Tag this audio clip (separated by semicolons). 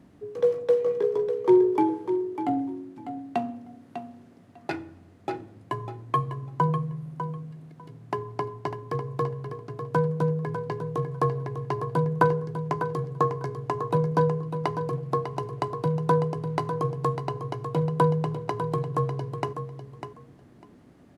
asian; drum; h4; japan; percussion; ranad; sample; tokyo; xylophone; zoom